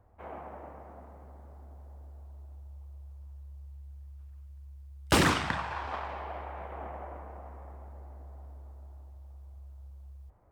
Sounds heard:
gunshot and gunfire, explosion